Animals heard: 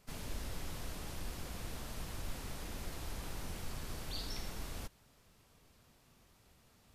Acadian Flycatcher